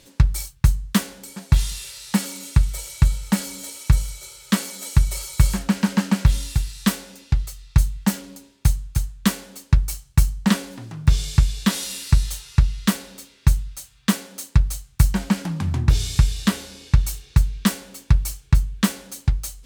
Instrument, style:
drum kit, rock